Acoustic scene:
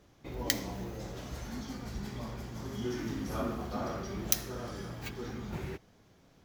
crowded indoor